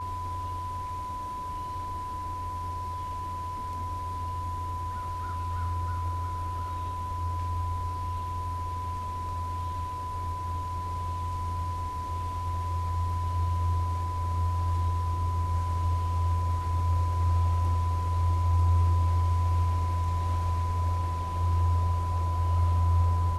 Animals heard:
American Crow